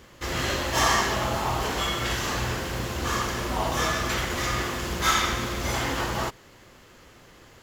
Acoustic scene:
restaurant